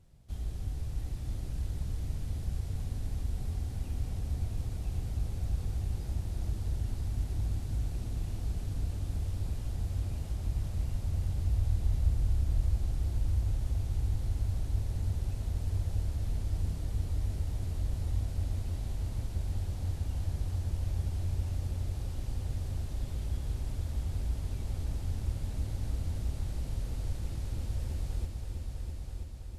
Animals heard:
unidentified bird